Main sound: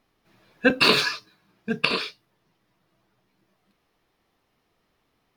sneeze